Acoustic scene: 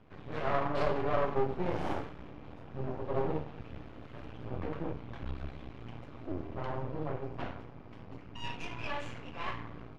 restaurant